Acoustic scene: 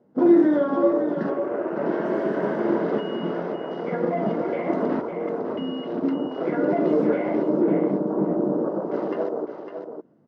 restaurant